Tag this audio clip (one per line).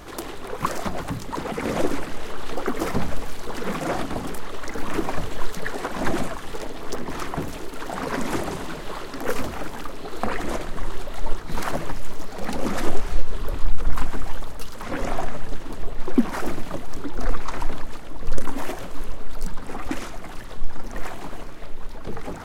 river
water
recording
sea
wind
pelican
canoe
kayak
field